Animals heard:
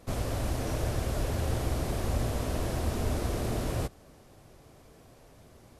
American Crow